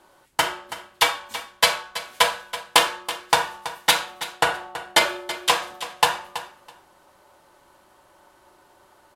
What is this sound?
Metallic Hollow Thuds Various 2
Smash, Boom, Tool, Friction, Steel, Plastic, Hit, Bang, Tools, Metal, Crash, Impact